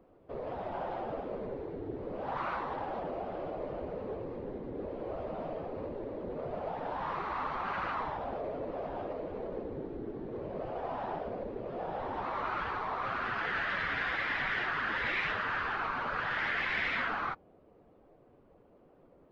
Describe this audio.
Wind - Alsa Modular Synth
White Noise --> VCF --> PCM Out
wind, naturesounds, nature